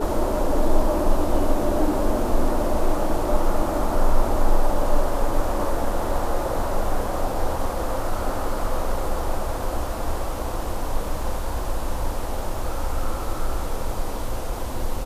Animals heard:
Hairy Woodpecker